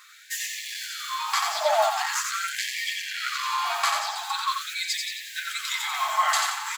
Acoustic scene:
car